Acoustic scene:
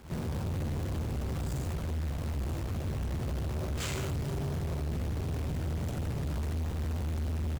bus